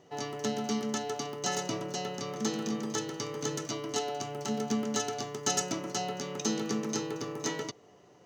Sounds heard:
acoustic guitar, guitar, plucked string instrument, musical instrument, music